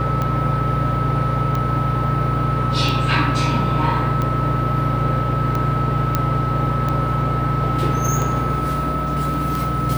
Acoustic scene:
elevator